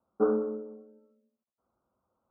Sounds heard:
snare drum, drum, percussion, musical instrument, music